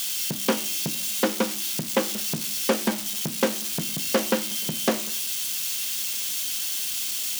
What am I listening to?
surf-ride-loop
A loop of a rock beat, with the ride cymbal, this is the one that sounds kind of surf-like.